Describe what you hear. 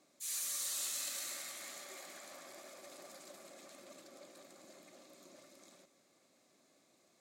cooling down hot saucepan with water
Cooling down a hot metal saucepan with tap water. Sound recorded with the Mini Capsule Microphone attached to an iPhone.
cool, cracking, down, kitchen, metal, pouring, saucepan, water